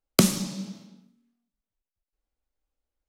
Snare Of God Wet 025
drum, realistic, set, snare, pack, drumset, kit